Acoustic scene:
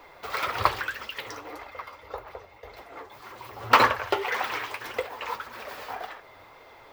kitchen